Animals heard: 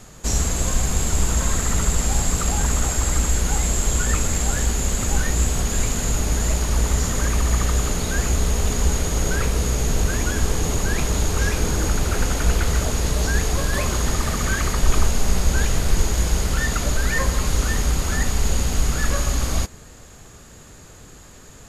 Gray-headed Chachalaca